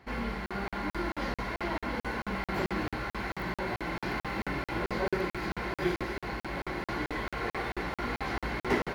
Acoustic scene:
cafe